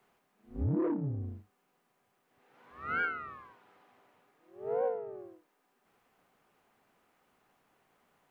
Warm analog swipes
Synth-generated warm tones that sound like swipes.